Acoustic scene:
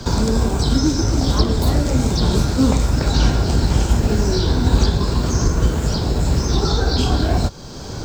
residential area